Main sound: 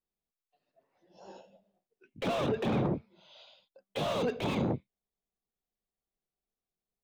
cough